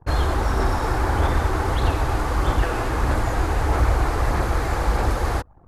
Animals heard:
unidentified bird